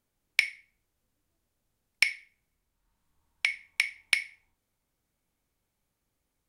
Sound of wooden claves. Sound recorded with a ZOOM H4N Pro.
Son de claves en bois. Son enregistré avec un ZOOM H4N Pro.